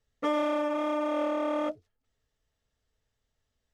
Tenor Sax d3
The format is ready to use in sampletank but obviously can be imported to other samplers. The collection includes multiple articulations for a realistic performance.
woodwind, sampled-instruments, tenor-sax, jazz, saxophone, sax, vst